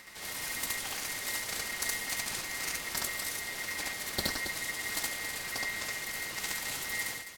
Even more rain!